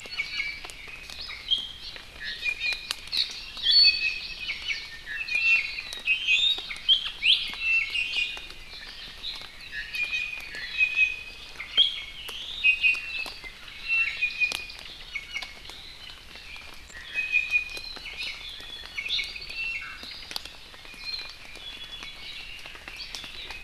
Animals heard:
Hawaii Amakihi, Iiwi, Red-billed Leiothrix